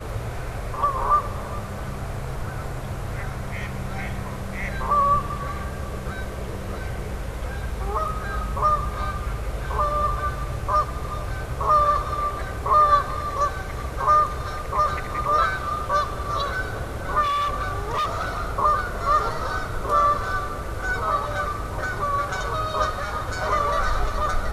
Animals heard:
American Crow, Canada Goose, Mallard